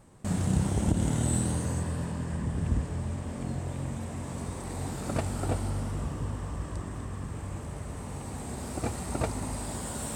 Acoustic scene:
street